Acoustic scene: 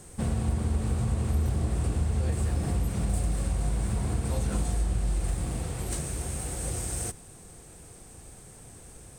bus